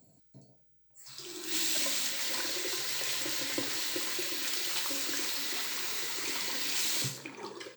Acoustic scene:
restroom